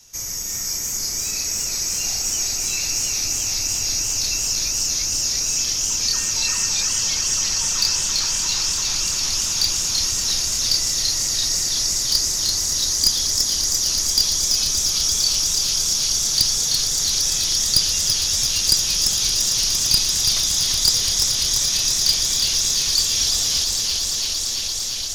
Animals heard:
Amazonian Motmot, Black-faced Antthrush, Hauxwell's Thrush, Rufous-fronted Antthrush, Thrush-like Wren